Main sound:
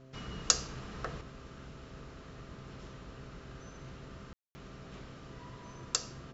valve